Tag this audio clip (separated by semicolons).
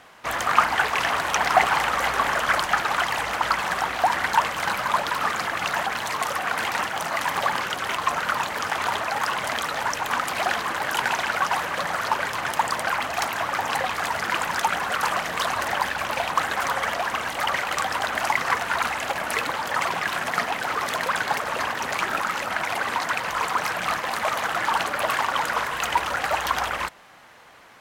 water; Current; brook; Rivers